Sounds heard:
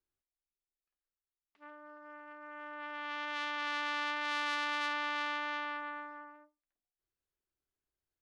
trumpet, brass instrument, musical instrument, music